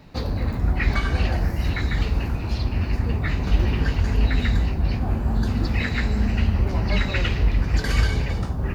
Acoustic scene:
park